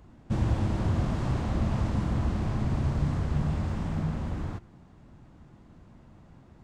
Cruise ship horn harbour Saint John 191003
Series on horn blasts from cruise ship in harbour. Stereo spaced EM172s.